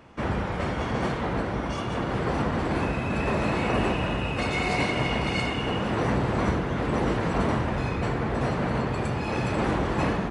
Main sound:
drip